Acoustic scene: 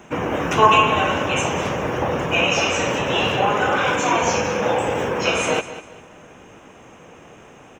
subway station